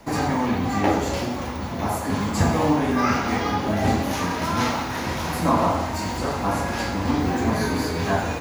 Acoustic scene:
crowded indoor